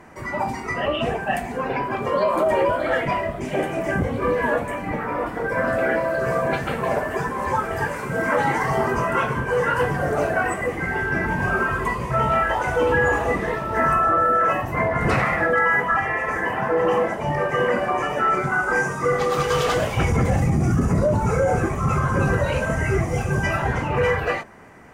Fairground Organ
Music played in an amusement arcade. Player thru loud speakers.